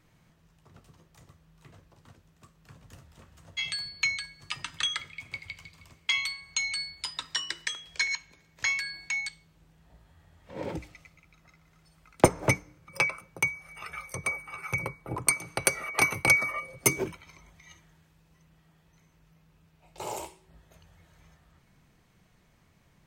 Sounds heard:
cutlery dishes, keyboard typing, phone ringing, wardrobe drawer open close